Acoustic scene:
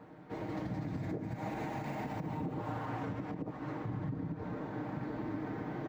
street